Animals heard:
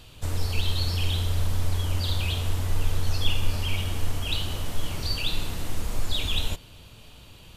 Black-and-white Warbler, Red-eyed Vireo